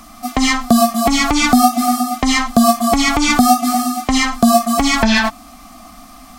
Sound of a champion